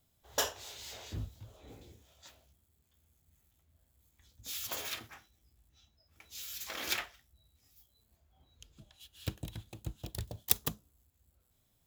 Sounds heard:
keyboard typing